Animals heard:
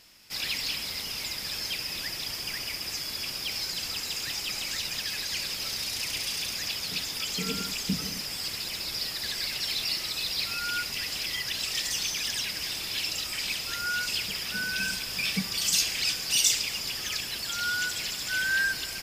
Black Cuckoo